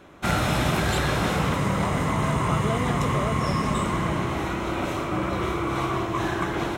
India Streets Bangalore City 2 (Traffic, Pedestrians, Voices)
India, Streets of Bangalore City. You hear the usual Indian traffic with buses, cars, tuktuks, pedestrians and some voices.
Bangalore, Cars, City, Engine, India, indistinguishable-voices, Passing, Pedestrians, Public, Road, Streets, Traffic, Transportation